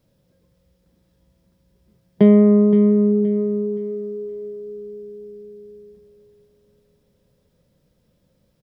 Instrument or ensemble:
electric guitar